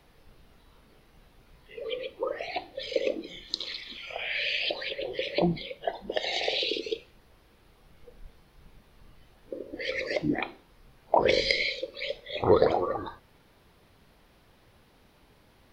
I recorded myself gurgling on some refreshing cold water, then I edited it with some distortion and low-pass filters.
This is actually 10 different gurgle sounds. You may use any combination freely. Credit to me is optional.